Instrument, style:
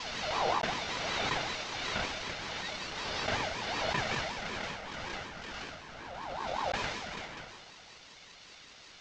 drum kit, rock